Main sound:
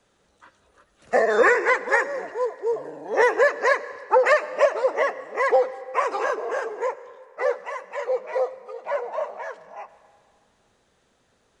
dog bark